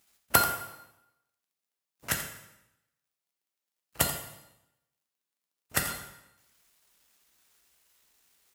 Zippo Lighter
Here is the sound of a lighter clicking to ignite